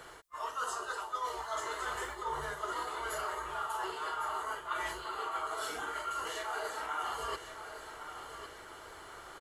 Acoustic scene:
crowded indoor